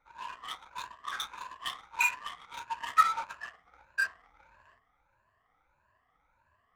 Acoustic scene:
restroom